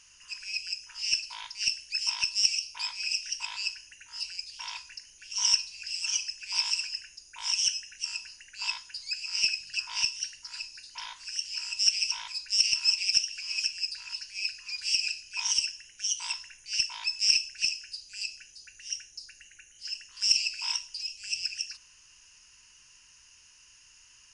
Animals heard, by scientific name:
Dendropsophus minutus, Dendropsophus nanus, Leptodactylus podicipinus, Scinax fuscovarius